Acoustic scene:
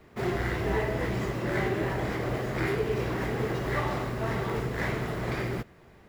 crowded indoor